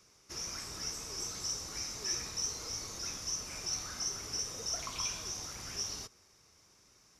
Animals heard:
Black-throated Antbird, Horned Screamer, Russet-backed Oropendola